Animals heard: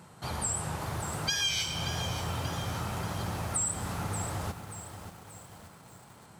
Blue Jay, White-throated Sparrow